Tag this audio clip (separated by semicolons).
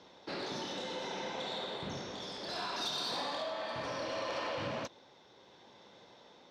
zapatillas; friccion